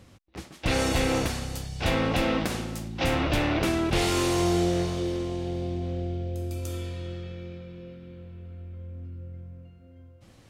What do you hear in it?
Today I have a short cheerful intro for your (commercial) project.
Exception: Political or sexual content